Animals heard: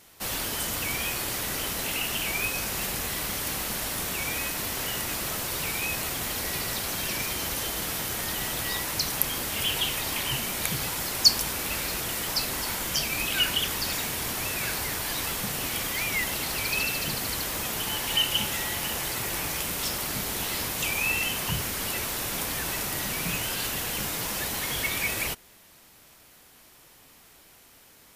Blue-naped Mousebird, Mariqua Sunbird